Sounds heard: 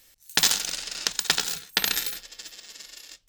coin (dropping), domestic sounds and home sounds